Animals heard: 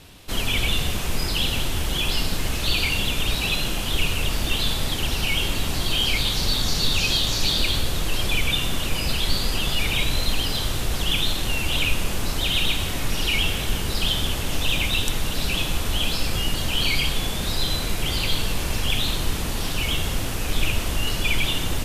Eastern Wood pewee, Ovenbird, Red-eyed Vireo